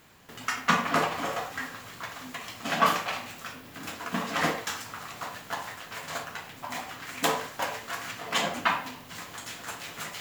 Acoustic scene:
restroom